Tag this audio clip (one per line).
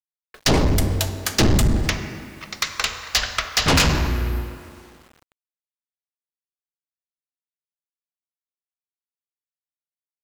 artificial
breaker
cinematic
circuit-breaker
effect
electric
film
fx
game
impact
lights
light-switch
machine
mechanical
movie
neon
projector
sfx
shutdown
sound-design
sounddesign
soundeffect
spotlight
starter
start-up
switch
toggle
tumbler-switch